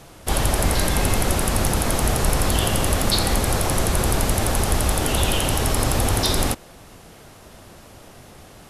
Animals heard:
Red-eyed Vireo, Scarlet Tanager